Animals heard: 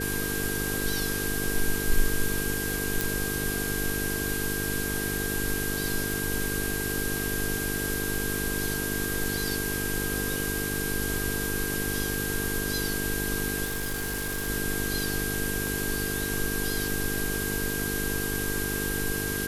Hawaii Amakihi